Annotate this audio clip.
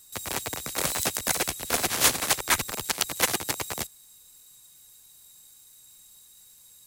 Ambience Spooky Electric Loop 01
An electric ambience sound to be used in sci-fi games, or similar futuristic sounding games. Useful for establishing a mystical spooky background atmosphere for building up suspense while the main character is exploring dangerous territory.
ambience, ambient, atmosphere, cinematic, dark, drone, electric, electronic, futuristic, game, gamedev, gamedeveloping, games, gaming, horror, indiedev, indiegamedev, loop, sci-fi, sfx, soundscape, spooky, video-game, videogames